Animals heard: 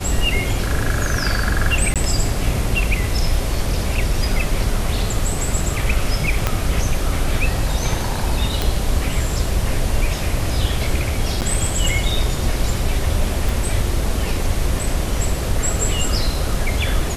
Black-capped Chickadee, Gray Catbird, unidentified bird